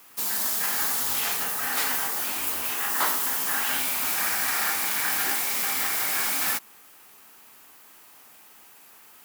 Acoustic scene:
restroom